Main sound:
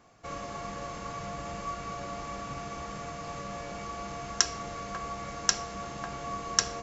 valve